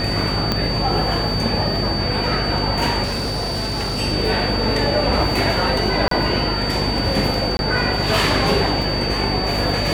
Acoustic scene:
restaurant